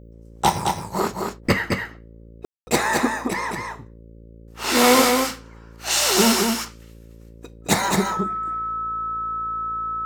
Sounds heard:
cough, respiratory sounds